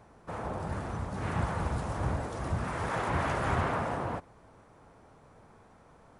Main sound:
wind